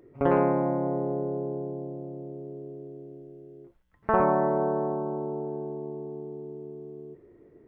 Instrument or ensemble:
electric guitar